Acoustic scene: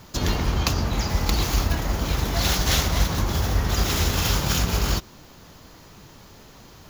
residential area